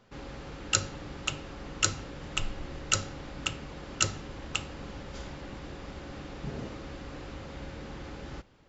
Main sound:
valve